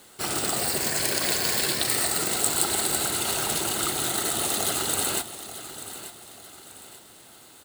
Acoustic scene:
park